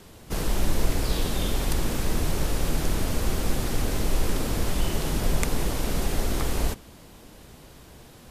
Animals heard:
Blue-headed Vireo